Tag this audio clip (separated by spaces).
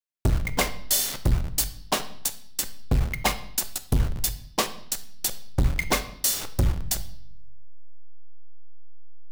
090 14 A Bmin Modern Reggae Roots Samples